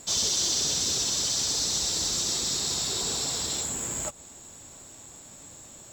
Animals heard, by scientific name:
Neotibicen tibicen